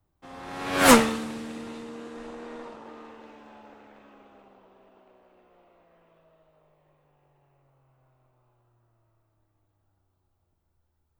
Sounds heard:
motorcycle, motor vehicle (road), vehicle